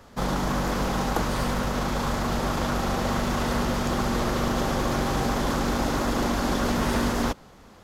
19092014 świebodzin parking tir
Fieldrecording made during field pilot reseach (Moving modernization
project conducted in the Department of Ethnology and Cultural
Anthropology at Adam Mickiewicz University in Poznan by Agata Stanisz and Waldemar Kuligowski). Sound of parking truck in Świebodzin parking site (on the crossroads DK92 and S3).
engine, fieldrecording, lubusz, noise, parking, poland, swiebodzin, tir, truck